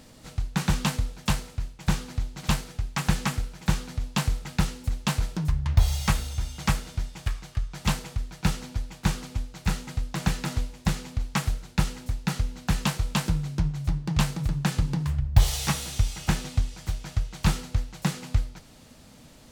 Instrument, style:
drum kit, rock